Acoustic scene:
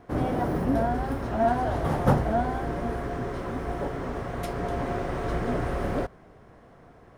subway